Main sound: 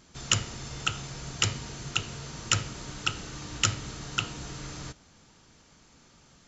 valve